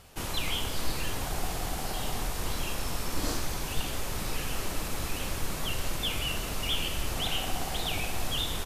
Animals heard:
Scarlet Tanager